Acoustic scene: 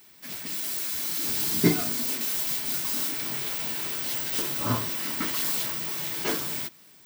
restroom